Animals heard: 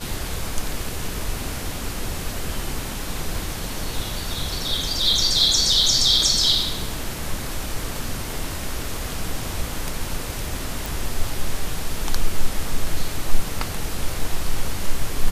Ovenbird